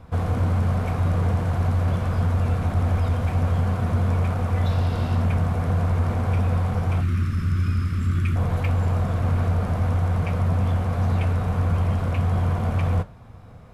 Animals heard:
Red-winged Blackbird